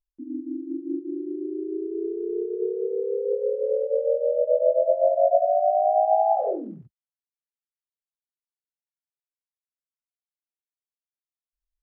Power Overload
voltage, electricity, power